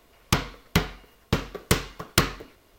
hija balon 2.5Seg 15
Bouncing, bounce, ball